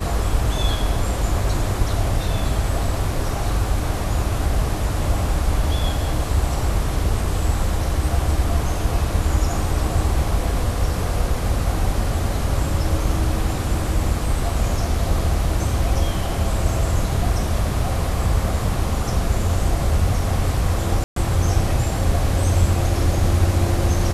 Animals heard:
Black-capped Chickadee, Blue Jay, unidentified bird